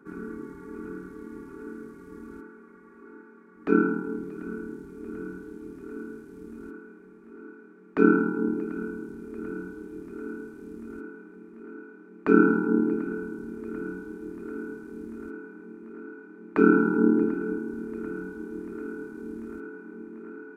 pad 003 deepspace hammered acoustics
deep pad sounds based on mallet sounds, physical modelling
dub, mallet, pad, sounddesign, key